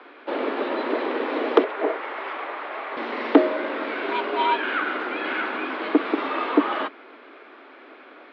SonicPostcard SASP BernatJoan
6th-grade, santa-anna, sonicpostcard, spain